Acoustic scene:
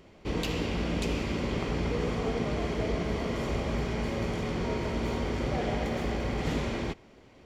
subway station